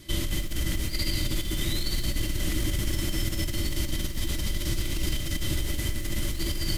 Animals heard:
Black-throated Green Warbler, Eastern Wood pewee, Ovenbird, Scarlet Tanager